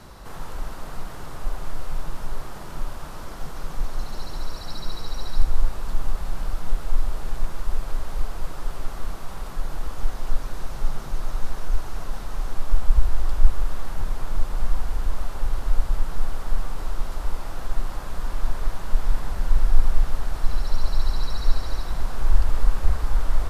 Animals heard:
Pine Warbler